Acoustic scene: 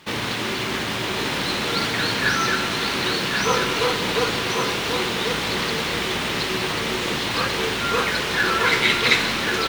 park